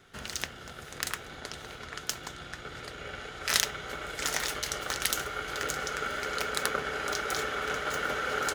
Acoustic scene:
kitchen